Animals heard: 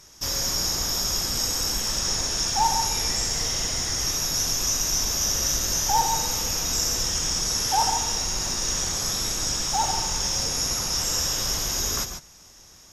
Black-faced Antthrush, Buff-throated Woodcreeper